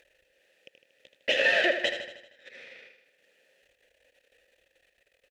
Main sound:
cough